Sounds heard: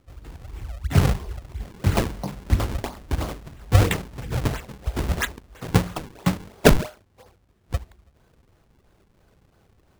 footsteps, light switch, window open close